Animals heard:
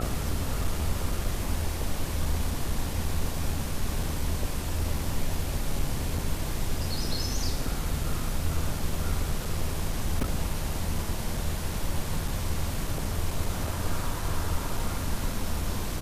American Crow, Magnolia Warbler